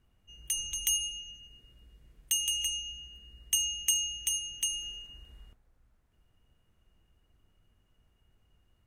sound of a little bell made of brass. Soundman OKM into Sony MD